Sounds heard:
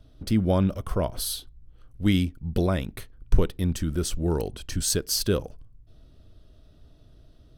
male speech and man speaking, speech, human voice